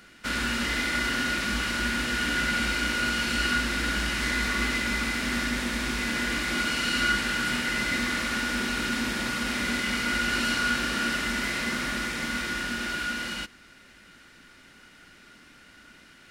Some distant "howling" machine.
Recorded with Lenovo P2 smartphone.